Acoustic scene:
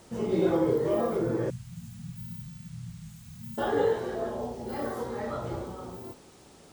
crowded indoor